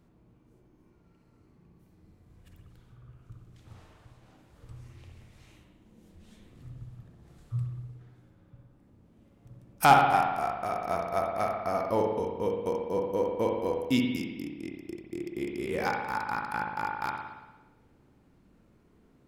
High Pitched Shriek
I screamed and raised the tone by 2000 cents.